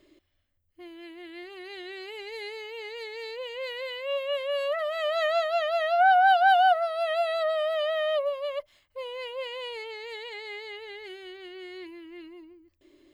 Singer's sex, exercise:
female, scales